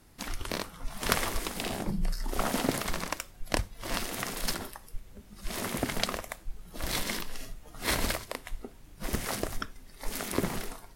gear-friction
This is a bunch of sounds from bending and moving soft equipment. It was used to create audio for the movement of some geared-up police operators in a game.
tactical, police, equipment, motion, gear, friction, operator, shafing